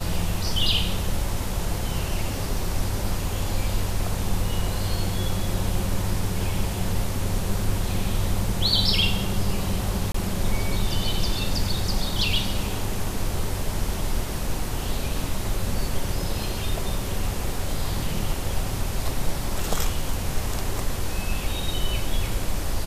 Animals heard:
Hermit Thrush, Ovenbird, Red-eyed Vireo